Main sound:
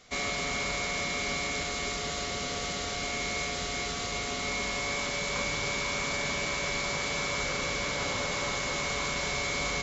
pump